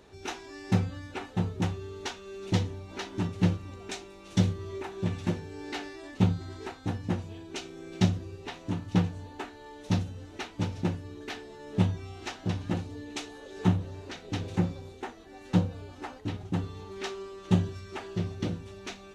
BR 038 VN ethnic
North Vietnamese ethnic music.
Villagers perform north Vietnamese ethnic music, songs and dances.
Recorded in September 2008, with a Boss Micro BR.
ambience, dance, drums, ethnic, Field-recording, gong, instruments, music, North-Vietnam, people, Vietnam, village, voice